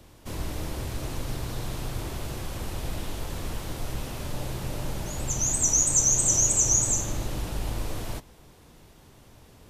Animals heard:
Black-and-white Warbler